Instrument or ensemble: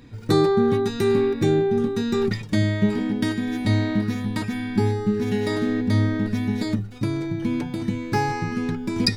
acoustic guitar